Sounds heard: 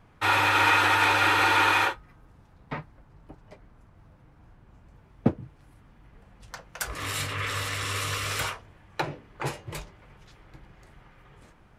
coffee machine